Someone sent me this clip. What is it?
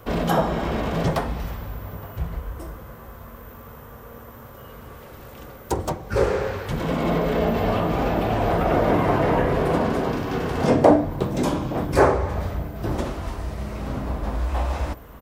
SFX ELEVADOR 4824 01
Elevator sound recorded in Porto during a tv series shooting set between takes.
zoom f8
sennheiser MKH8060